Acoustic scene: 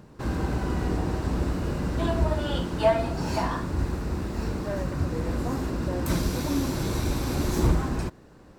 subway